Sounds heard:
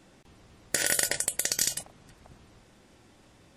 fart